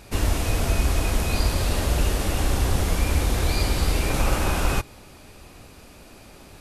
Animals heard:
Yellow-bellied Sapsucker